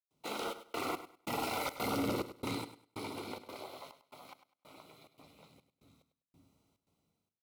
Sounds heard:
engine